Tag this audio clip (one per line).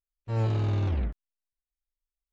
Boom
Charang
Fall
Synth